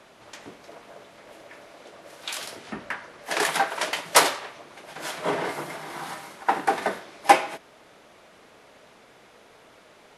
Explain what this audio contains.
Kitchen Ambiance - Making Breakfast
Morning kitchen routine - sweeping floor, making tea, a sleepy yawn, cracking eggs etc etc. Enjoy! Recorded with CanonLegria camcorder.
ambiance, breakfast, CanonLegria, floor, kitchen, pouring, sounds, sweeping, water